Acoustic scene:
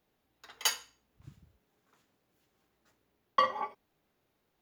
kitchen